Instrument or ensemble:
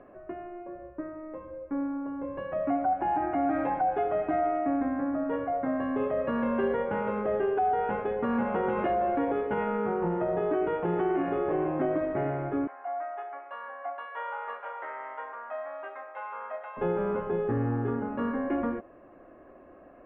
solo piano